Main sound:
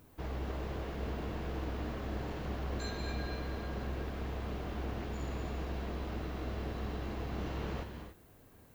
fan